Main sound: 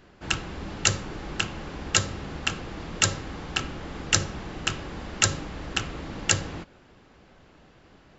valve